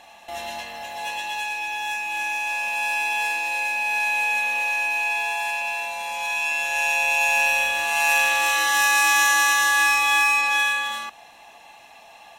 drone8 bowed cymbal2
Yet another sound of a bowed cymbal.
bowed, cymbal, drone, metal, squeak